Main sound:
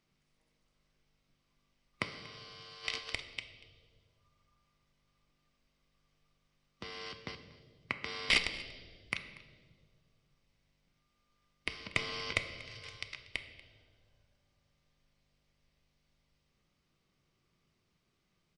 guitar